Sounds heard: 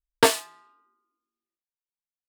snare drum, drum, percussion, musical instrument, music